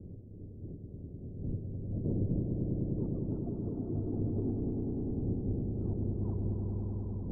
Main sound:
cough